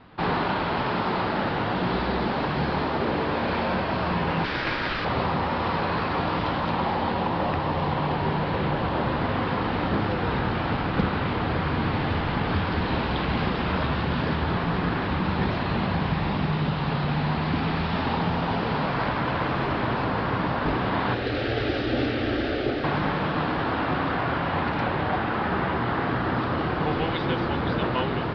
Traffic AMB-T001 - hamilton ontario
traffic ambience made in hamilton ontario in january 2023